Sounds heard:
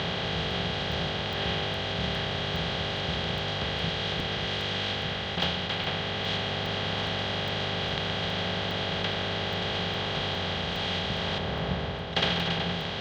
coffee machine, door open close, footsteps